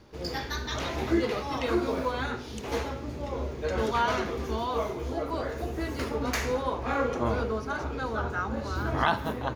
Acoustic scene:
restaurant